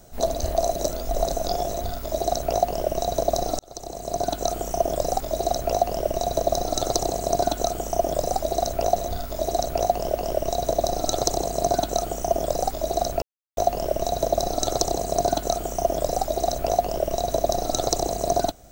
Boiling Liquid
boiling, bubbling, cooking, environmental-sounds-research, gurgling, liquid